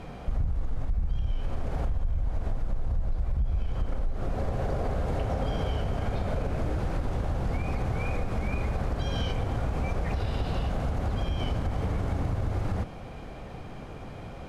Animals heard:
Blue Jay, Tufted Titmouse